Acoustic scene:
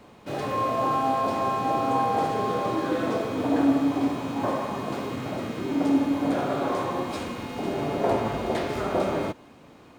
subway station